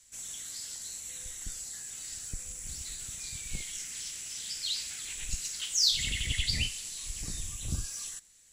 Rey Ambiente Isla
Tropical Day Ambiance on an island in the lake of Nicaragua. One very present bird sounds like a "loop" but it is nature as is.
tropical, insects, birds, stereo, ambience, natural